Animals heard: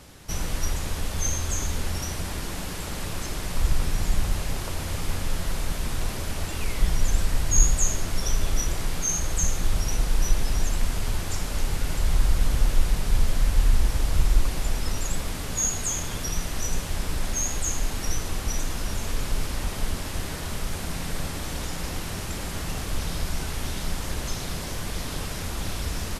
Rufous-tailed Hummingbird